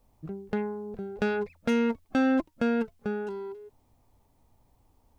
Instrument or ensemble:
acoustic guitar